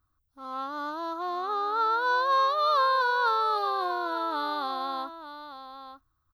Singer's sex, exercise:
female, scales